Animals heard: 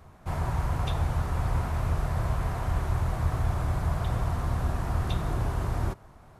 Red-winged Blackbird